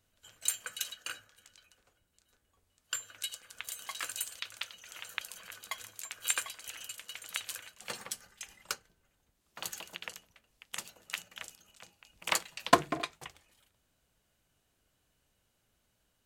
Recoreded with Zoom H6 XY Mic. Edited in Pro Tools.
An old chandelier with funky construction shaking. Could be used to imitate an earthquake or something like that.